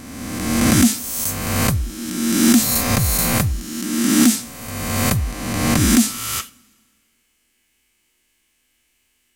140 dubstep loop 7
Genre: Dubstep drum loop Tempo: 140 BPM Made in Reason Enjoy !
140, quality, kick, snare